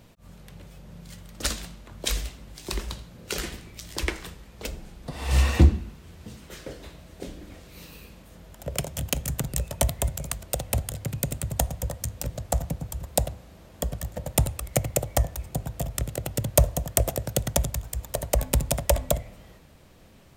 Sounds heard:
footsteps, keyboard typing